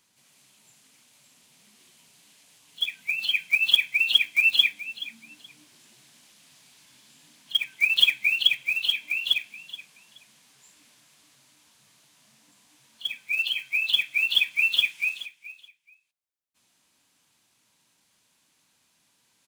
bird tweets 01
A bird tweeting.
bird, tweet